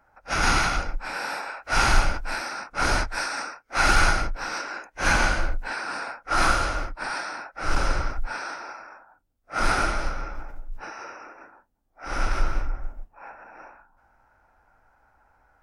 A woman breathing deeply.
Recorded with an Alctron T 51 ST.
{"fr":"Respiration Féminine - 1","desc":"Une femme respirant profondément.","tags":"respiration féminine femme humain corps efforts sport"}